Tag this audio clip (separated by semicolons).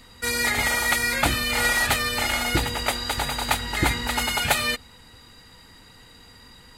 bagpipes; pipeband; binaural; music; scotland; fiel-recording